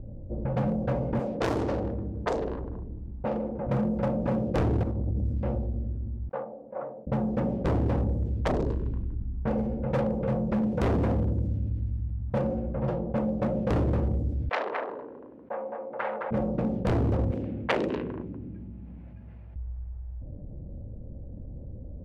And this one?
Own design. In this case 6 drums involved. I try to get clean sounds with as little rattle and battle as possible.
beats, drum, experimental